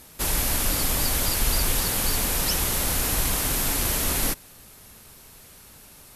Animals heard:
Hawaii Amakihi